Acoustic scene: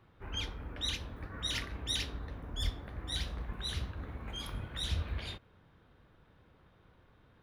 residential area